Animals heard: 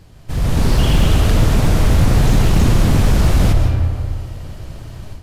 Red-eyed Vireo